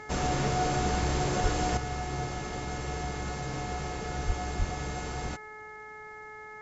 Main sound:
fan